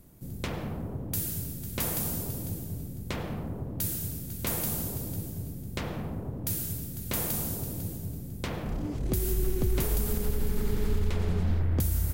Industrial creepy beat